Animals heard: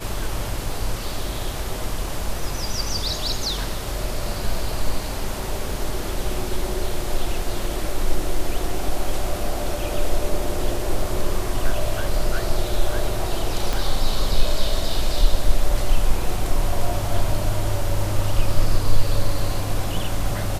Chestnut-sided Warbler, Mourning Warbler, Ovenbird, Pine Warbler, Red-eyed Vireo